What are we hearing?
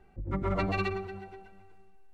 violin impulse
violin processed samples remix